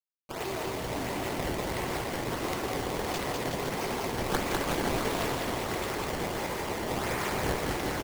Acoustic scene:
park